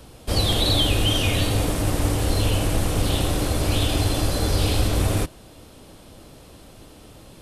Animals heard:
Red-eyed Vireo, Veery